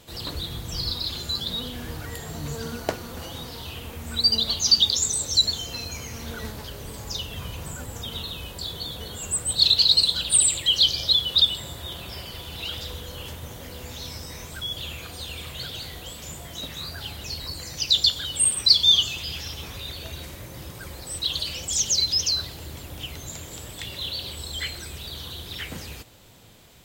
amb - outdoor nature birds
ambiance, ambience, birds, field-recording, galiza, nature